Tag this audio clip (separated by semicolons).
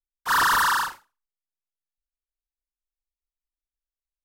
electronic; soundeffect